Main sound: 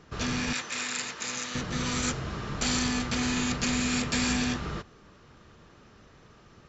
slide rail